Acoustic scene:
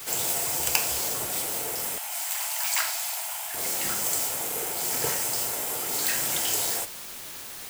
restroom